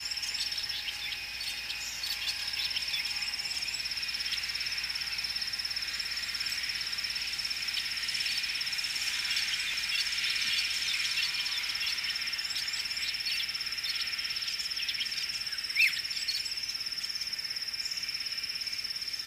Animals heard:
African Black-headed Oriole